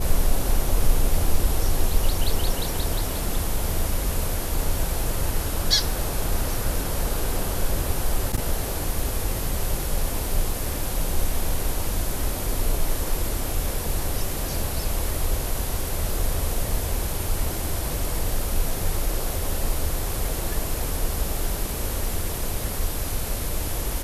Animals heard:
Hawaii Amakihi